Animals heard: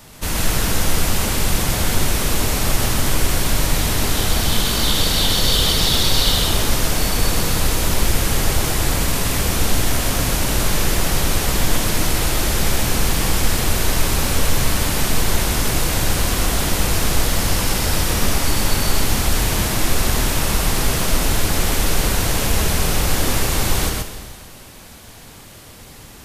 Black-throated Green Warbler, Ovenbird